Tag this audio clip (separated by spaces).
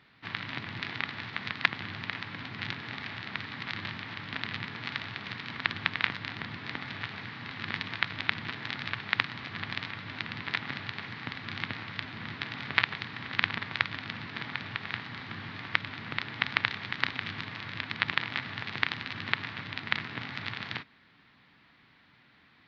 ambiance ambience ambient atmosphere background background-sound crackle general-noise loop noise static vhs vhs-hum vinyl white-noise